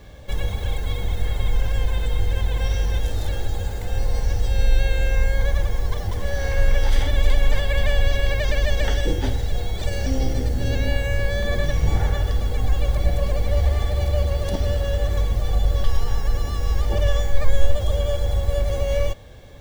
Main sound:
mosquito